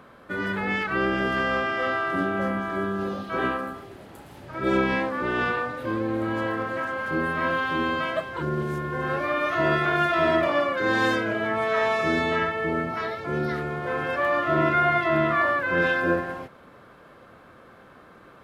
A recording of at street brass band playing at the Christmas Fair in Plaza de la Encarncion in Sevilla Spain. Recorded with a Zoom H2n in 2 channel surround mode.